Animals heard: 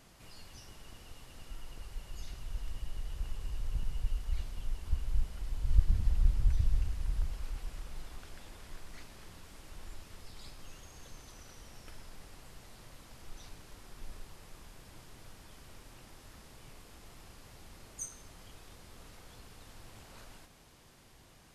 Black-headed Saltator, Rufous-tailed Hummingbird